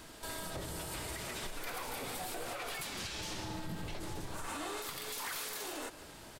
die cut
die, industrial, machine, factory, field-recording, metal, processing
field-recording, machine